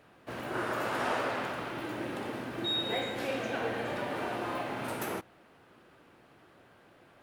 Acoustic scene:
subway station